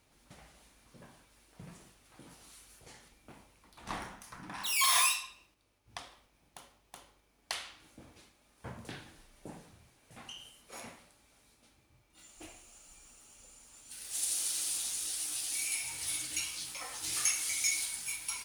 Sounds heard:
cutlery dishes, footsteps, running water, window open close